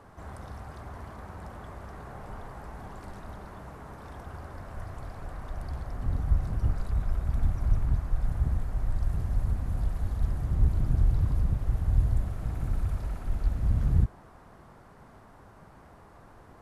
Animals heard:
Downy Woodpecker